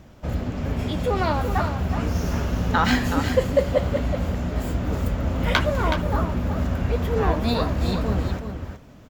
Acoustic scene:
restaurant